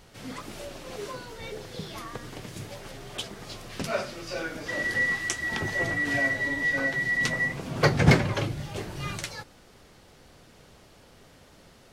London Underground- one stop Bakerloo journey
Travelling between Piccadilly Circus and Oxford Circus on the Bakerloo line, London Underground. Some poor bloke left his gloves on the train- someone had to give him them! No I didn't miss my stop, it's just part of a longer journey to Baker St. Recorded 19th Feb 2015 with 4th-gen iPod touch. Edited with Audacity.
ambiance, ambience, announcement, arrive, bakerloo, bakerloo-line, beep, beeps, close, depart, doors, field-recording, forgot, gloves, london, london-underground, metro, open, oxford-circus, people, piccadilly-circus, station, subway, talk, train, tube, tube-station, tube-train, underground, voice